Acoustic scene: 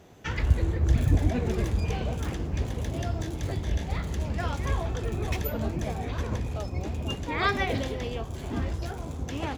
residential area